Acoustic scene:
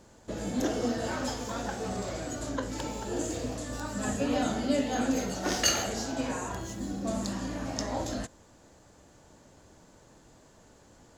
restaurant